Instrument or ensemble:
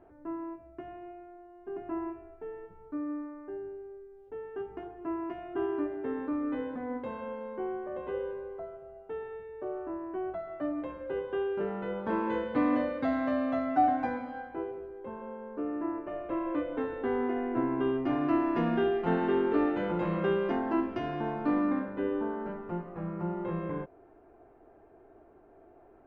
solo piano